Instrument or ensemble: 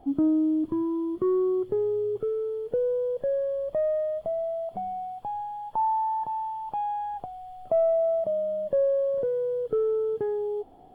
electric guitar